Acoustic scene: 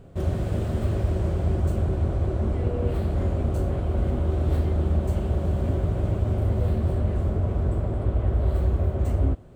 bus